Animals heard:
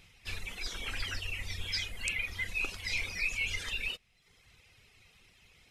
Apapane, Omao, Red-billed Leiothrix